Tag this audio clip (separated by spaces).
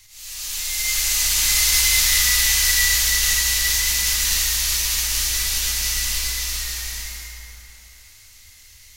cooking kitchen pot pressure stove